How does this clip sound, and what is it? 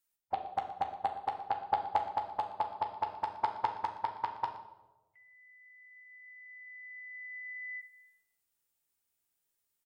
LAABI Rami 2014 2015 heartFailure
HOW I DID IT?
Generate click track (60 bpm, individual click duration 3 ms, 80 Midi pitch of strong and weak clicks)
Duplicate on another track with a start time offset of 0.50 seconds.
Mix and render
Apply effects: click supression and progressive variation of pitch (30% increase in tempo)
Generate silence (0.5 seconds)
Generate risset drum (2000 hz, 6 seconds decay)
Apply effects: Reverse direction
HOW CAN I DESCRIBE IT? (French)----------------------
// Typologie (Cf. Pierre Schaeffer) :
N" (Itération tonique) + V (continu Varié)
// Morphologie (Cf. Pierre Schaeffer) :
1- Masse:
- Son "cannelé"
2- Timbre harmonique:
Froid
3- Grain:
Son lisse, grain fin.
4- Allure:
Absence de vibrato
5- Dynamique :
Attaque graduelle et progressive
6- Profil mélodique:
Variations scalaires puis variations serpentines
7- Profil de masse
Site :
Strate unique. Son quasiment à la même hauteur.
Calibre :
Amplification des basses pour la deuxième partie du son.
artificial, beep, beeping, death, electronic, failure, heart, monitor, rate